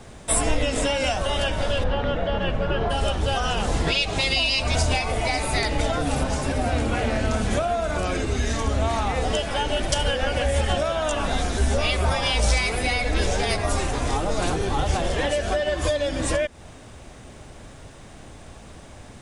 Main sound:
shout